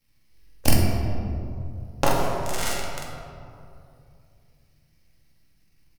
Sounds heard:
fireworks, explosion